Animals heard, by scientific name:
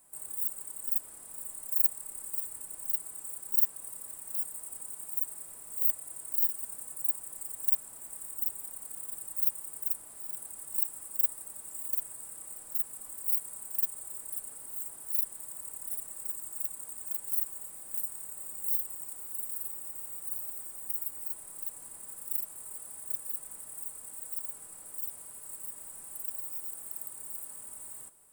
Pholidoptera femorata